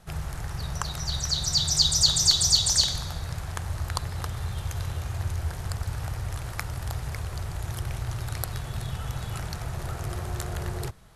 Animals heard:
Ovenbird, Veery